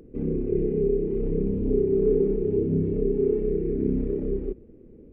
An ambient sound from the Sokobanned project.
zynaddsubfx, tangostudio, ladspa, sound, linux, studio, tango, jack-rack, ambient